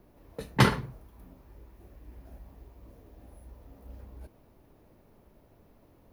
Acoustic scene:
kitchen